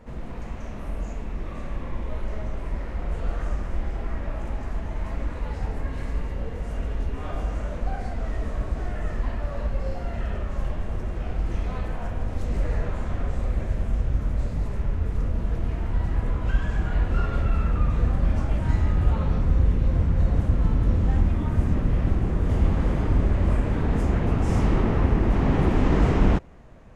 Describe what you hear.
Subway Platform Noise with Train Aproach and Stop
station, under-ground, new-york, city, approaching, nyc